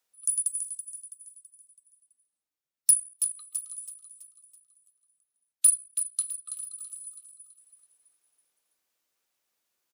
BLLTShel 30CAL BULLET DROP MP
Field recording of a .30 caliber bullet being dropped. This sound was recorded at On Target in Kalamazoo, MI.
The sample itself is much cleaner.
30caliber, gun, m1garand, grand, garand, firearm, rifle, bullet, casing, drop, caliber, 30, ping, m1